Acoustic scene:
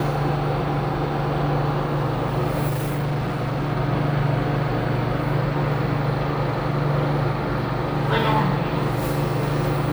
elevator